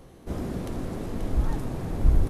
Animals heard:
Canada Goose